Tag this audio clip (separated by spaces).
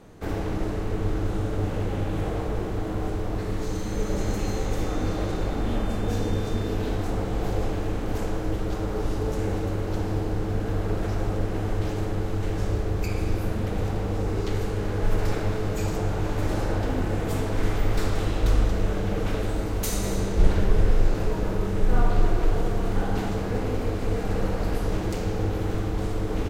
ambience atmosphere background buzz crowd field-recording hallway Moscow people Russia Russian stairs talking theatre ventilation voices